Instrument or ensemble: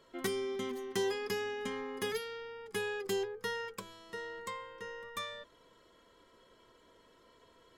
acoustic guitar